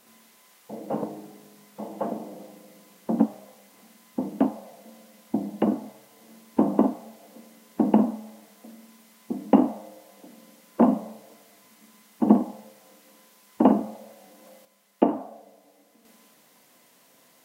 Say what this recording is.
By request of M-RED, an alternate Foley recording of someone walking on metal stairs or just any metal surface. It's really a metal meshed crate. It provided some good reverb, but I added just a TINY amount after recording it. Instead of just hitting it, I took a shoe and dropped it lightly on the crate. The samples turned out pretty good. I'm happy with them. It makes me want to do more Foley recordings! They're fun.